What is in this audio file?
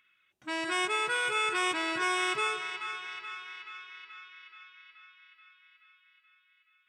DW 140 AM LIVE MEL LICK
DuB HiM Jungle onedrop rasta Rasta reggae Reggae roots Roots
HiM, rasta